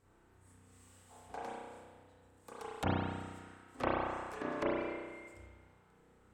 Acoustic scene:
kitchen